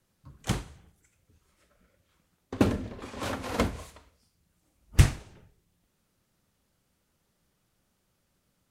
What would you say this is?
fridge oc 2
Opening fridge, taking out milk. Putting milk back, closing fridge.
door, fridge, kitchen, milk